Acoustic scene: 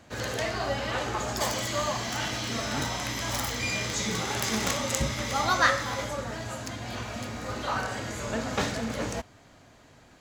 cafe